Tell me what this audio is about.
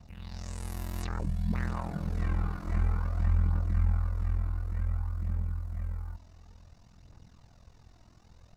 Abduction Single Bass
Created bass with Juno 60 (long sample)
bassline, juno